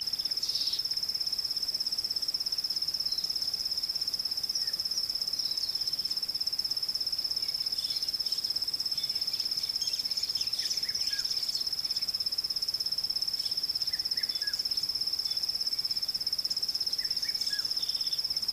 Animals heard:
Rattling Cisticola, White-browed Sparrow-Weaver